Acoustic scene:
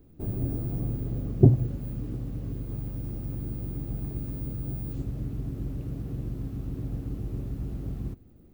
car